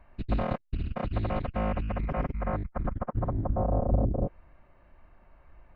Abstract Drilling Effect
Please check up my commercial portfolio.
Your visits and listens will cheer me up!
Thank you.
electronic, synth, sfx, soft, drill, electronica, digital, effekt, Abstract, effect, software